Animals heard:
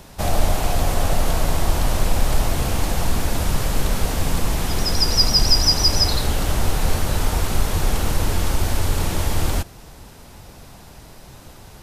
Yellow-rumped Warbler